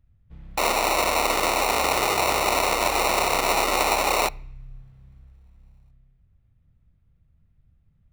Dark Heavy Drone
Heavy distorted slowly changing drone. Key of C, 80bpm.